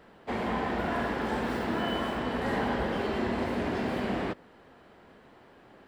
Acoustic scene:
subway station